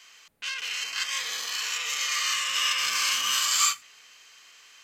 Fork scraping metal sound, like nails scraping sound, recorded with tascamDR07